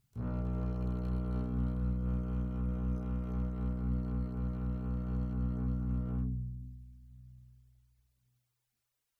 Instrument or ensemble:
contrabass